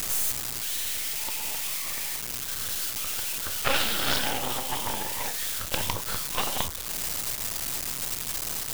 I recorded this trying to resemble a zombie attacking something or someone and starting to devour it.